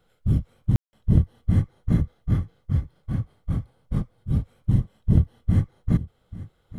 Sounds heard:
breathing, respiratory sounds